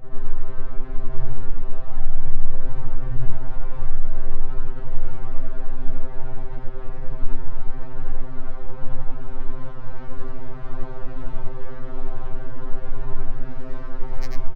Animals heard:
Black-throated Blue Warbler